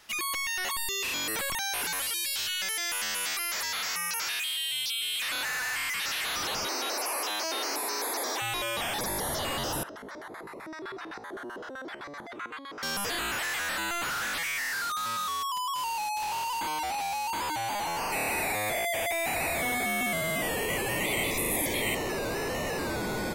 glitchy modem-type noises #3, changing periodically a bit like sample and hold, random walk through a parameter space, quite noisy. (similar to #5). these sounds were the results of an experimental program i wrote to see what could be (really) efficiently synthesized using only a few instructions on an 8 bit device. the parameters were randomly modulated. i later used them for a piece called "no noise is good noise". the source code was posted to the music-dsp mailing list but i can't find it right now.
glitch, noise, noisy, synthesized